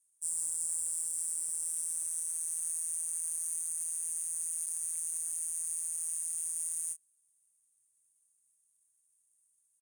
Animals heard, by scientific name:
Diceroprocta eugraphica